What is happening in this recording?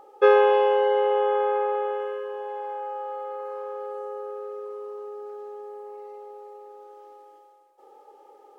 Usyd Piano Chords 08
Assorted chord oneshots played on a piano that I found at the University Of Sydney back in 2014.
Sorry but I do not remember the chords and I am not musical enough to figure them out for the file names, but they are most likely all played on the white keys.
keys, chords, piano